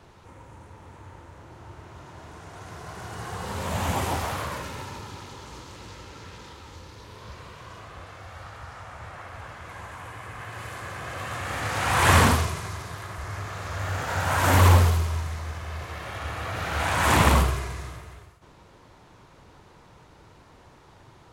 00 - Car across
Sound of cars on the road in suburb.
car, winter, tires, driveby